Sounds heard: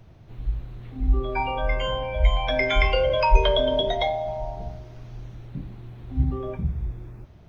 phone ringing